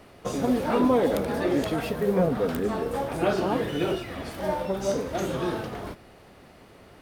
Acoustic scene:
crowded indoor